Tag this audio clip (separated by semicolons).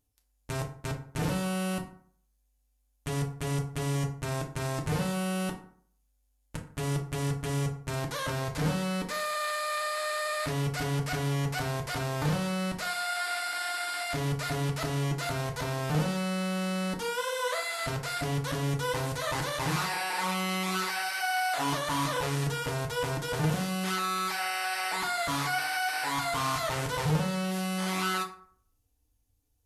riff; lead; circuit; loop; stylophone; bent; synth; glitchy; bending; phrase; feedback; hard; line; 130bpm; twisted; nasty; distortion; dry